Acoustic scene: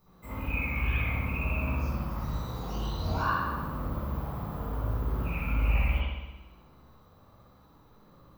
park